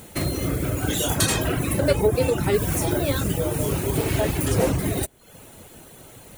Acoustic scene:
restaurant